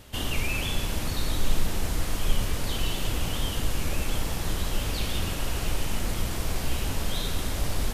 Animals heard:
Red-eyed Vireo, Scarlet Tanager